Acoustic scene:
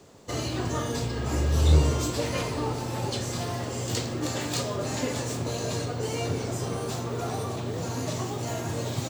restaurant